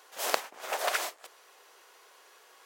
Cloth, Bedding, brush, sweep, back and forth-011
The sound of a blanket or sheet being moved tumbled or manipulated
bedding, brush, cloth, sweep